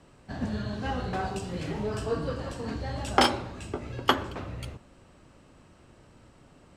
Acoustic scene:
restaurant